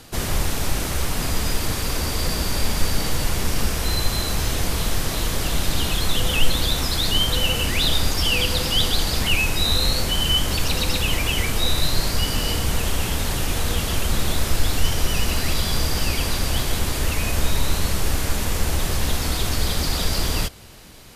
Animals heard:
Black-throated Green Warbler, Dark-eyed Junco, Eastern Wood pewee, Ovenbird, Purple Finch